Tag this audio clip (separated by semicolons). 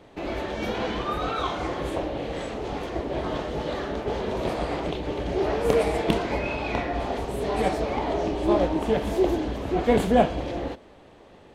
ambience; America; Department-store; shop; shopping; store; US